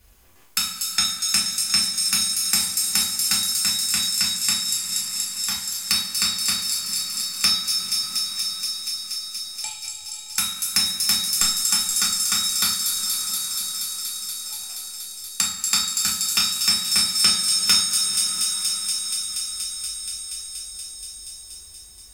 Anvil & Steel Hammer
Stereo recording. Shaping and flattening a knife blade with a steel hammer on a small anvil mounted on a block of wood. Rode NT4 > FEL battery pre amp > Zoom H2 line in.